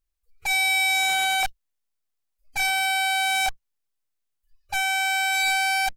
This was a home recording made with a rechargeable safety signal air horn. When the air supply in the canister is depleted, it is replenished by means of a small hand held pump.
siren, horn